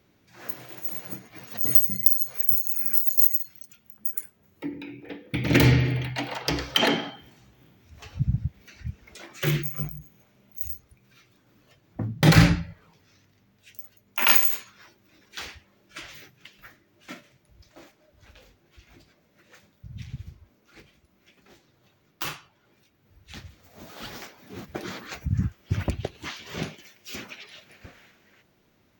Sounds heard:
door open close, footsteps, keychain, light switch